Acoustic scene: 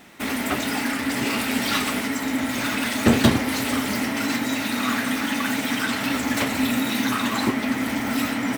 kitchen